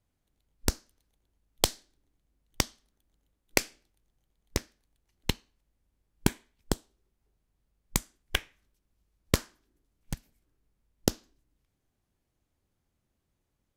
Sounds like punching a body. Recorded with a Zoom H2.